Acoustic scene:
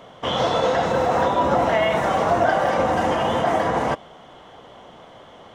subway